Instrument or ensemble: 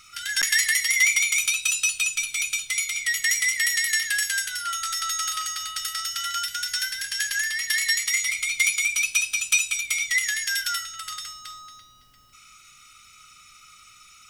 flexatone